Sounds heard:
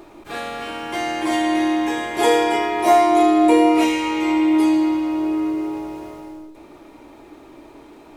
harp, musical instrument, music